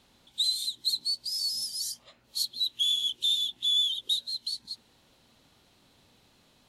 tooth whistle
whistling through my teeth
tooth, whistling